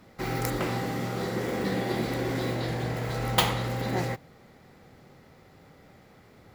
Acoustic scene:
cafe